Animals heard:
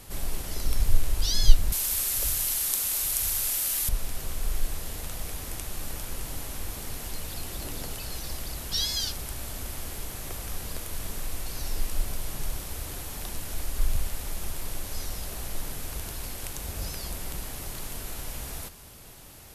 Hawaii Amakihi